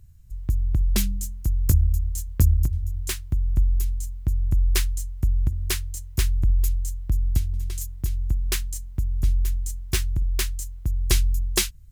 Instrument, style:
drum kit, latin